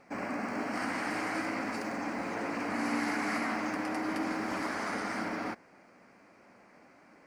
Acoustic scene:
bus